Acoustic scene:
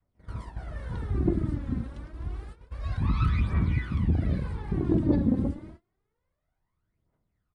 residential area